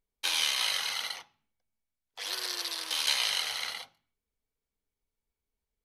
Angle grinder - Milwaukee 125mm - Stop 4 times
Milwaukee 125mm angle grinder (electric) turned on and pushed against steel four times times.